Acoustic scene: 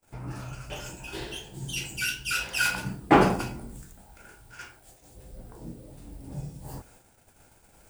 elevator